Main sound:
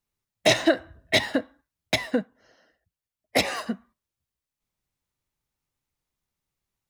cough